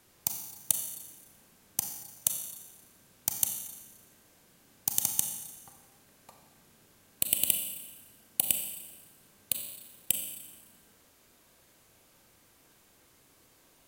A couple of different mouse clicks and mouse wheel sounds.
Details: CSL TM137U mouse. Recorded with Zoom H4N.
Enjoy!